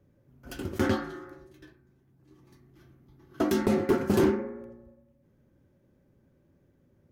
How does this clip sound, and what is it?
Garbage can lid sound
household, noise, can, garbage